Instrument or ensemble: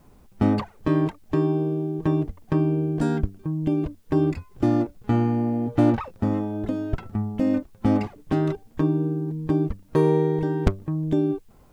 acoustic guitar